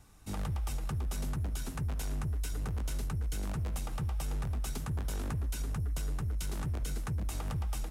Dark Zion 2
A dark, dance, loop with sidechaining effects and four on the floor.